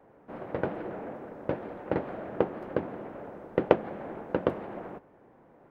Fireworks hundred meters away in broad courtyard in between tall buildings
Fireworks recorded with MKH50+MKH30 MS stereo couple in Sound Devices 664 during shooting in Birobidjan, Russian Federation. Recorded on the 4th Floor of a building facing other buildings 50 meters in front and on the left in a residential area. Nice acoustics from that specific tall housing configuration.